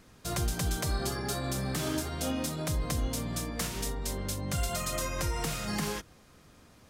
Once in a Dream 2
Nice Backing Track, Project Starter. Strings, Pipe Organ, Synth and Drums.
BPM, music, synth